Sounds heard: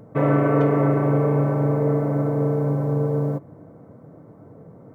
gong, percussion, musical instrument, music